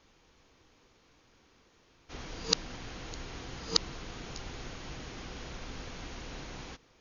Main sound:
valve